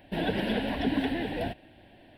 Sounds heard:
laughter, human voice